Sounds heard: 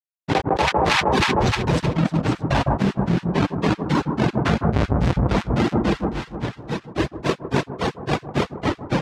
door open close, footsteps